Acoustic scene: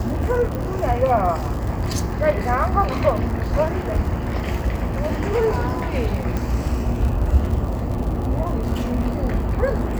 street